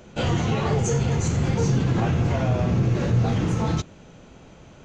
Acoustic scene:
subway